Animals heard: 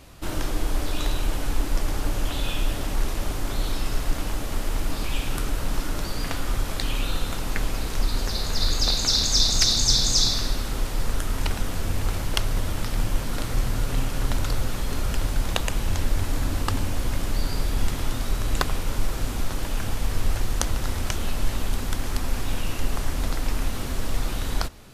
Eastern Wood pewee, Ovenbird, Red-eyed Vireo